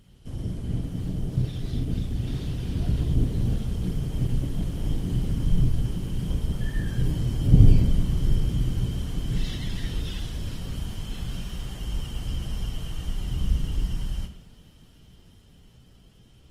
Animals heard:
Long-tailed Manakin, Orange-fronted Parakeet